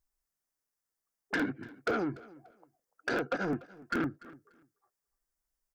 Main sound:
throat clearing